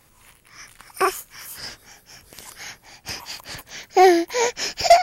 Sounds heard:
speech, human voice